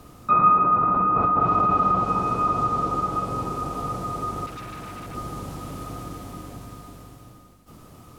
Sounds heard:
piano, keyboard (musical), musical instrument, music